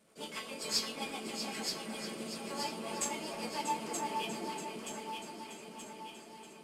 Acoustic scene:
subway